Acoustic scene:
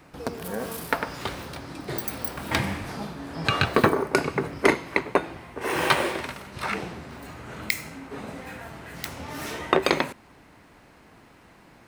restaurant